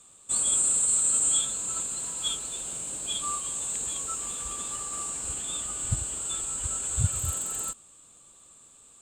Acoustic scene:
park